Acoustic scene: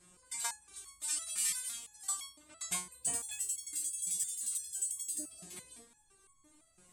kitchen